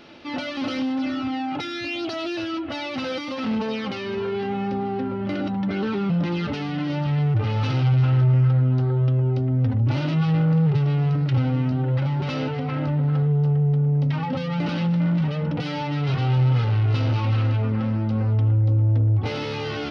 Experimental guitar Improvisation in loop machine (lo-fi)
This is instrumental Improvisation in Dm tonality which was record in real-time, when I plaed in electric guitar through ELECRTO-HARMOX DOUEBLE MUFF, BOSS BF-2, YOJO DIGITAL DELAY, BOSS FRV-1 and BOSS RC 20 loop-machine.
Some experiment sketch.
Dm-chord, Improvisation, Loop, chord, delay, distorted, distortion, echo, electric, electric-guitar, experiment, fuzz, guitar, instrumental, lo-fi, music, overdrive, power-chord, reverb, riff, rock, sketch, solo